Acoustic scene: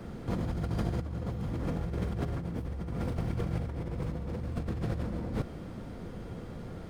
subway